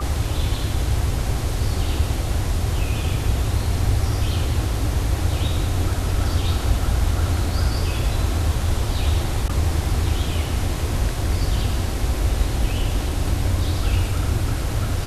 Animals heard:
Red-eyed Vireo